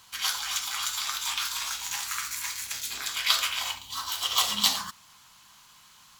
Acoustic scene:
restroom